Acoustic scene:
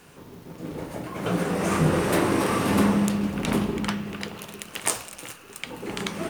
elevator